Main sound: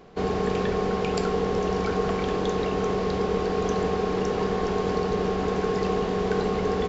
pump